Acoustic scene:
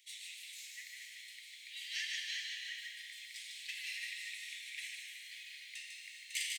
crowded indoor